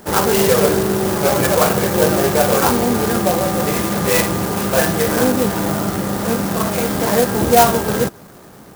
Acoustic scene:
subway